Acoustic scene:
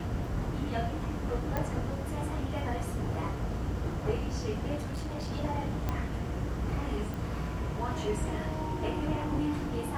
subway